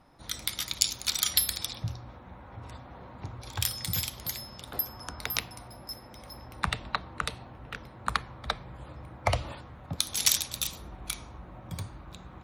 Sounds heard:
keyboard typing, keychain